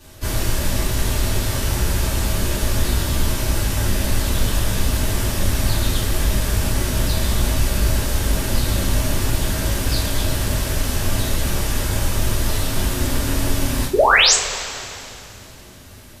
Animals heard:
American Goldfinch